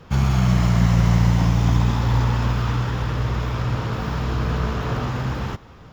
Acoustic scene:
street